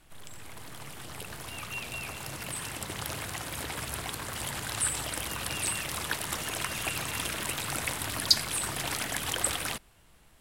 SpringCreekWBirdsApril20th2013
A wonderful spring day in the midwest woods resulted in this recording of a beautiful small creek, deep in the woods...enjoy...you will also hear various birds from time to time.
I used my H4N and its internal microphones.